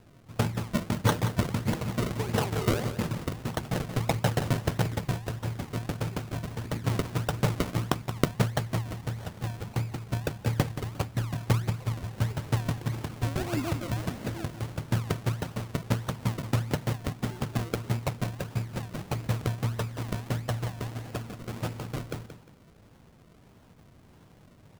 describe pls
Sonicsnaps-OM-FR-lebanc
Banging on a wooden bench.